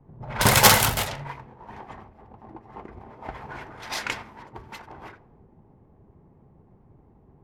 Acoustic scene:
kitchen